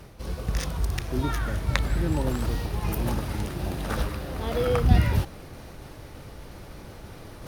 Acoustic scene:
park